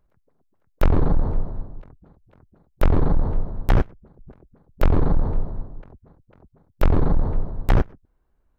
A four bar electronic loop at 120 bpm created with the Massive ensemble within Reaktor 5 from Native Instruments. A loop with an industrial electro feel. Normalised and mastered using several plugins within Cubase SX.